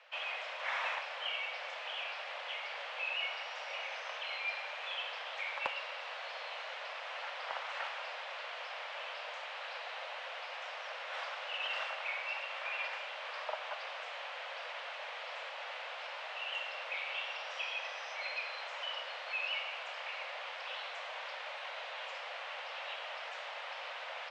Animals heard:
American Robin, Black-throated Green Warbler